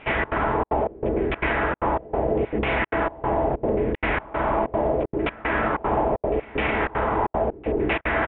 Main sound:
fan